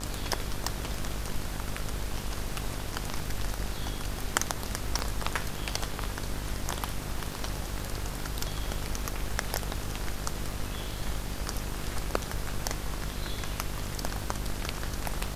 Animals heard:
Blue-headed Vireo